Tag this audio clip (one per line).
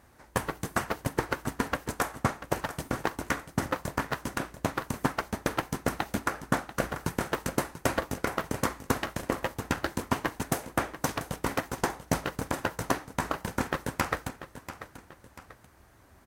Slap
Rhythm
Hand